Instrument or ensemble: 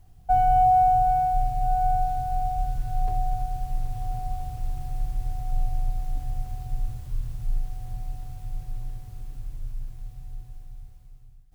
grand piano